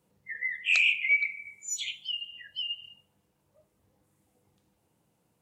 A bird sing in the night
bird, birds, birdsong